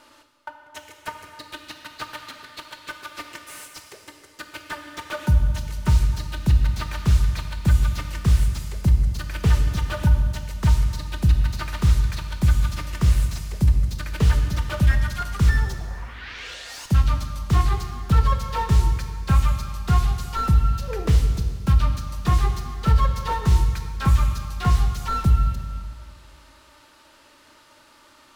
Flute mix
mix, flute, music